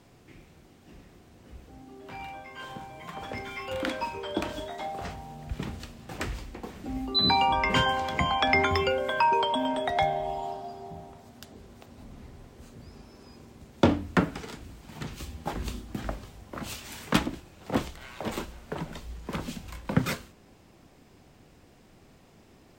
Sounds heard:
footsteps, phone ringing